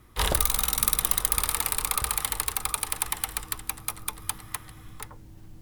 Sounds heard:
mechanisms, bicycle, vehicle